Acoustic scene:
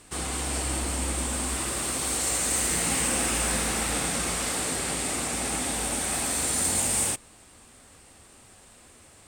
street